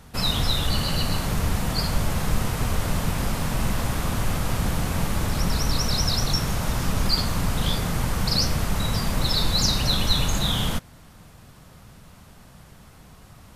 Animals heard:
Dusky Flycatcher, Fox Sparrow, MacGillivray's Warbler